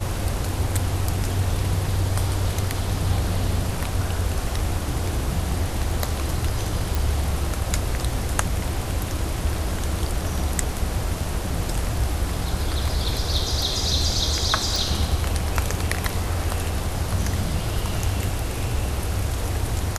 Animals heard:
Ovenbird